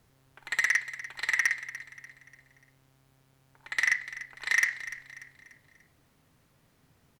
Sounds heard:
wood, percussion, frog, musical instrument, music, wild animals, animal